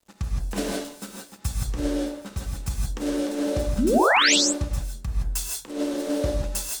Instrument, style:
drum kit, funk